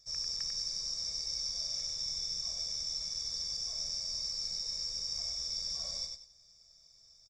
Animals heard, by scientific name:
Physalaemus cuvieri